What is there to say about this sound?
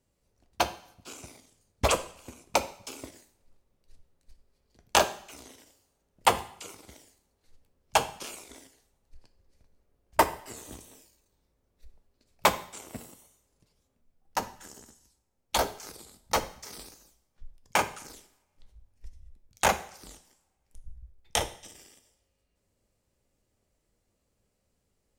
Ketchup bottle open and close and squeeze
Recorded with a Oktava MK-012, close of the bottle and a bit of constant noise (computer) behind.
Just a cut at 60 Hz. Enjoy your slippery mixes.
camping, mayonnaise, plastic, fries, sauce, picnic